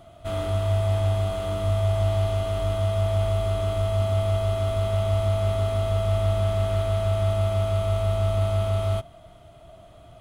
20061030.parking.door.bin
mechanism of a garage door in operation / puerta de garage abriendose